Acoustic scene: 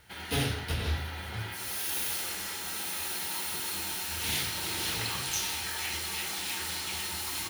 restroom